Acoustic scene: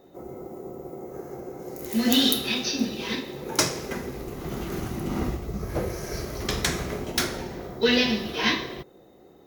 elevator